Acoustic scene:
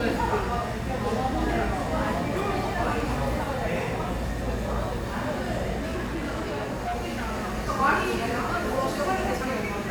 crowded indoor